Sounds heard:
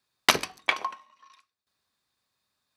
wood